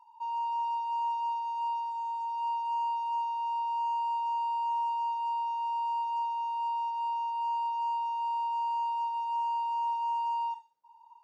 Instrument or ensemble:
baroque soprano recorder